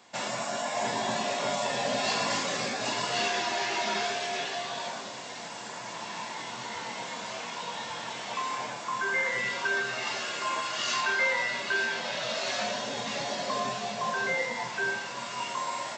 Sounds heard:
phone ringing, vacuum cleaner